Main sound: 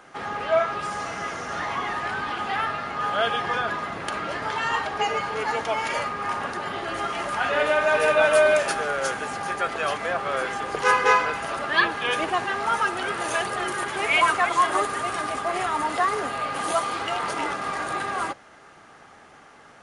car